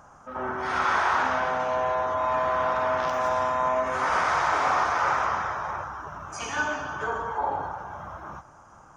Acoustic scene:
subway station